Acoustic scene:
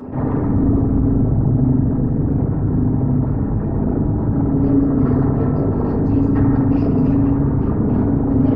car